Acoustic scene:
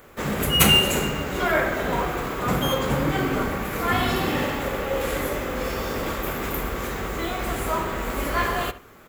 subway station